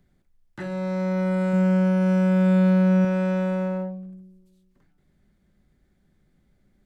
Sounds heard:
bowed string instrument, musical instrument, music